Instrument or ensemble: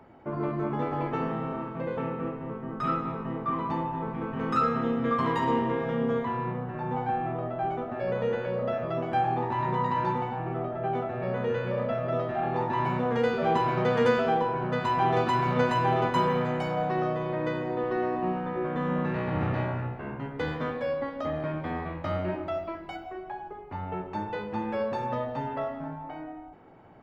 solo piano